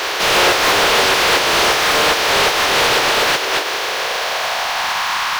This sound is based on a guitar record. I exported one small part of the record, I inverted it and added a "wahwah" effect on it. To finish, I changed the volume with the "amplification" effect and I slowed down the sound.
guitar, e, invers